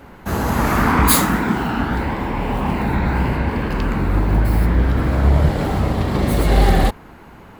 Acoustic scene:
street